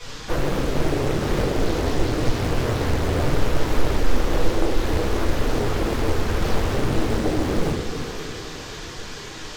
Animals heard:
Dusky Flycatcher, MacGillivray's Warbler, Mountain Chickadee